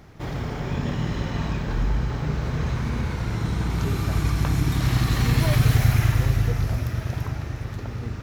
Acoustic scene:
residential area